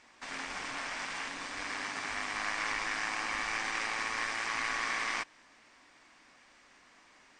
digitally slowed recording of a rotary tool being turned on and revved up and down through its several speeds